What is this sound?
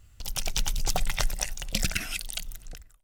squishy oobleck goo
Made with corn starch and water which creates a non-Newtonian fluid known as an "oobleck".
offal, innards, goo, ooze, gore, sloppy, disgusting, gross, wet, goopy, squish, glop, slime, splat, slimy, goop, intestines, fat, squishy, slop